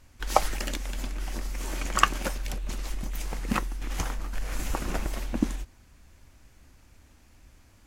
bag noise with zip
opening the zip of a bag, searching for something and closing the zip again ( a lot of things inside the bag: pill boxes, lip sticks, etc.) there is also the sound of a hook-and-loop fastener.
bag, dig, hook-and-loop-fastener, search, zip, zipper